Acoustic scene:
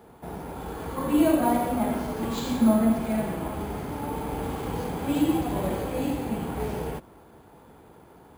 subway station